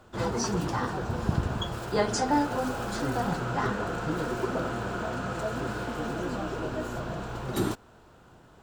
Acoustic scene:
subway